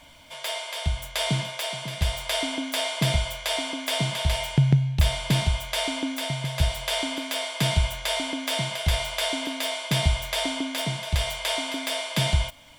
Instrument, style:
drum kit, afrocuban